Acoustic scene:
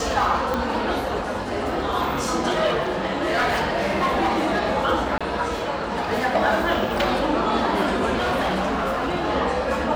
crowded indoor